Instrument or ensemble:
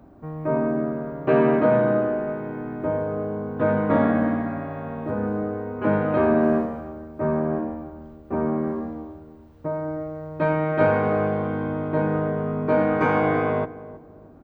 solo piano